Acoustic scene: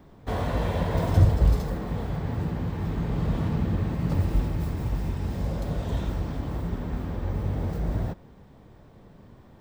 car